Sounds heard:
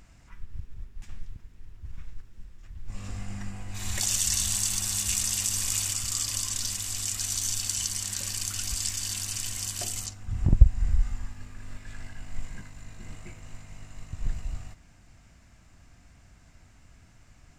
coffee machine, running water